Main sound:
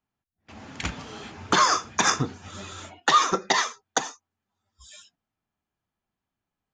cough